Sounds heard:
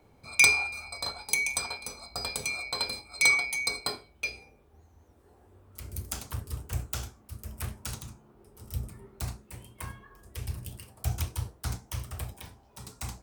cutlery dishes, keyboard typing